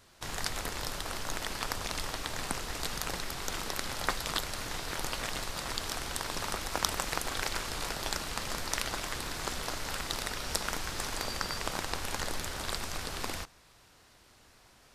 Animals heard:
Black-throated Green Warbler